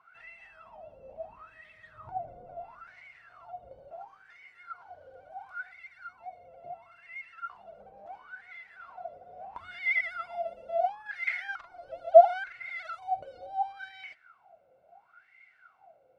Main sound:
mosquito